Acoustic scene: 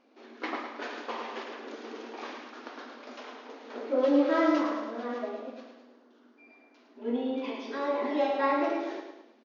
elevator